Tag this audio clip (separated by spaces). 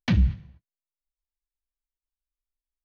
kick hardstyle hard-trance